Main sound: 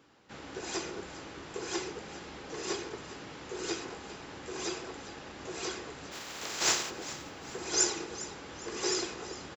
slide rail